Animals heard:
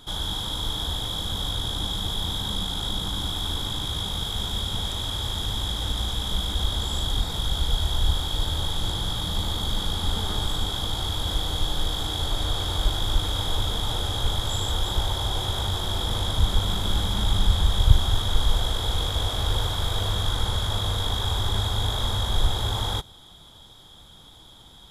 Cedar Waxwing